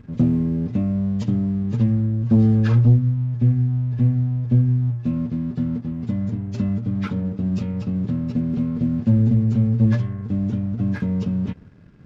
Savarez-ESaite
This lowest E string (bass string) by Savarez (set for 15$) sounds quite smooth and yet full on a 59 cm (3/4) spanish guitar by LaMancha.
clean, string, nylon-guitar, single-notes, nylon, acoustic, spanish-guitar, guitar